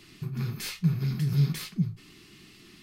Loop2 008 Nasal (approx120bpm)
I recorded myself beatboxing with my Zoom H1 in my bathroom (for extra bass)
This is a nasal beat. Don't know the exact bpm but is very close to 120 (slightly over).